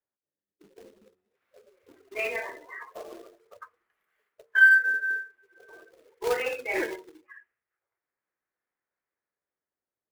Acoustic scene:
elevator